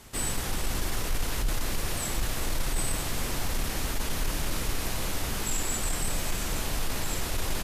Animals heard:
Golden-crowned Kinglet